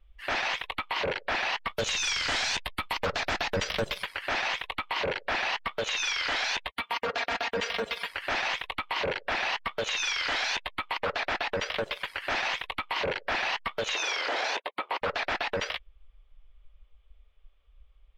Static Break
Drum pattern constructed from radio static sounds.
glitch, noise, static